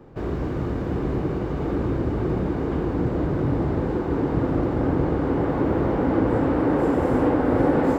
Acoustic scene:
subway